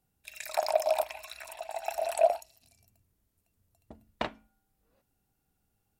wine/water pouring into a glass
bottle, glass, wine